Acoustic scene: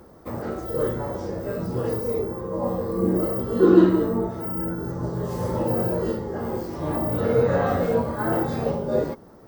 crowded indoor